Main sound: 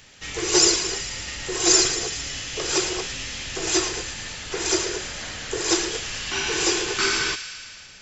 slide rail